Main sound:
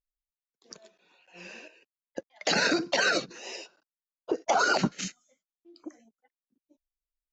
cough